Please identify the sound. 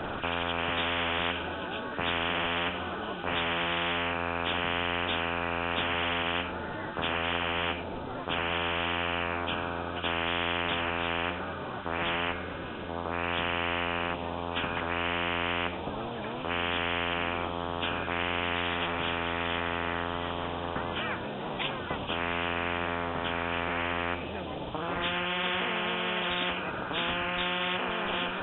Dungchen Festival Horns - Bhutan
Field recording of large traditional Dungchen horns being sounded by Buddhist monks at a local festival (Tsechu), Bumthang region, Tung valley, Bhutan.
mini-disc
Asia, Bhutan, Bhutanese, Buddha, Buddhist, Bumthang, Dungchen, festival, Himalaya, horn, monastery, monk, red-hat, religion, Shangri-La, traditional, trumpet, tsechu, tung